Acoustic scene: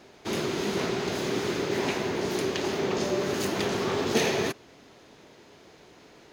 subway station